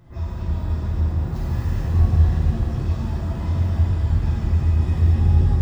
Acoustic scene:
car